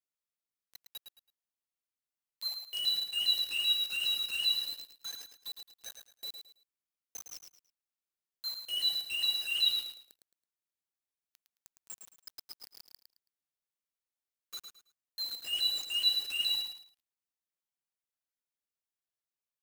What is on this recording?
A Great Tit are singing in the winter around the bird feeding.
Mikrophones 2 OM1(line-audio)
Wind protect Röde WS8